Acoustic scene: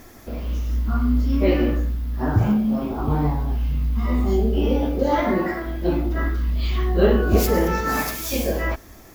crowded indoor